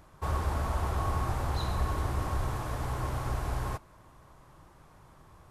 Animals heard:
American Robin